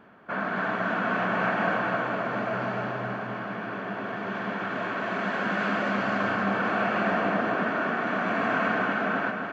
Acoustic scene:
street